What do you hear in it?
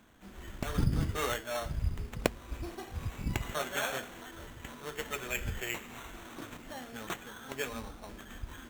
Getting some eggnog to go with the coconut rum recorded with DS-40.